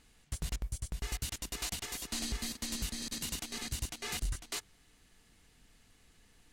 Ancient Kid 3
glitch, idm, break, drums